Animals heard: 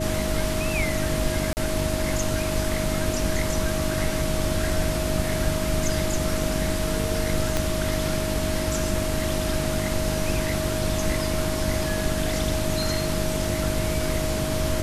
Keel-billed Toucan, Long-tailed Manakin, Yellow-crowned Euphonia